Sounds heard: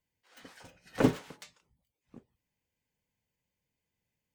thump and thud